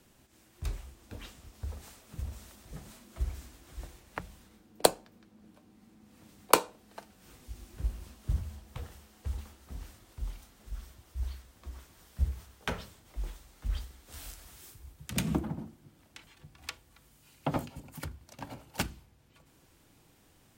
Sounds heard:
footsteps, light switch, wardrobe drawer open close